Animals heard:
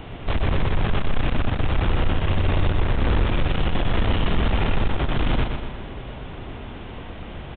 Red-eyed Vireo